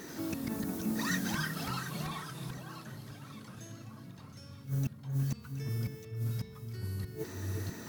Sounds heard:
acoustic guitar, guitar, plucked string instrument, musical instrument, music